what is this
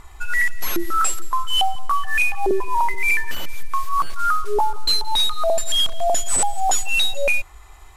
computer heart 2
android, computer